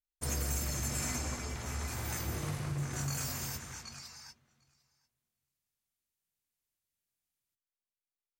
Sci Fi Hit
Sci-fi sound hit.
sound-design, impact, sci-fi, film, dark, cinematic